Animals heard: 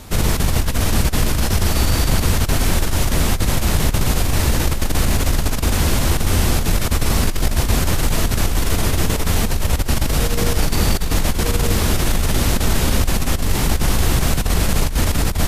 Black-throated Green Warbler